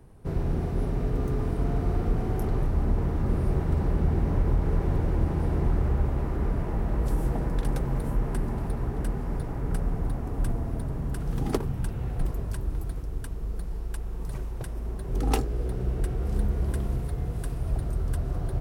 This was recorded on a Marantz PMD620 digital audio recorder using its internal mics. This clip is simply the sounds my car makes while I'm driving it.